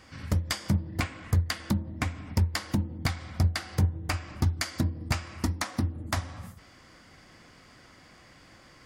Este es el sonido de un tambor tocado en la parranda, género musical venezolano. Este instrumento está fabricado de madera y cuero. Lo grabamos como parte de una entrevista realizada a Rafael Rondón, director del grupo "El Valle". Se realizó una grabación simple con un celular Sony y luego se editó con Audacity, se ecualizó y normalizó.
"This is the sound of a drum played on the parranda, a Venezuelan musical genre. This instrument is made of wood and leather. We recorded it as part of an interview with Rafael Rondón, director of the group "El Valle". A simple recording was made with a Sony cell phone and then it was edited with Audacity, it was equalized and normalized."
cuero, Parranda, pujao, Tambor